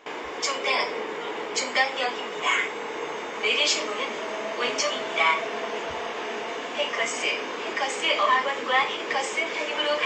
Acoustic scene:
subway